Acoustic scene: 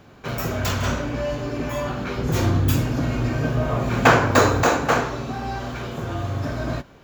cafe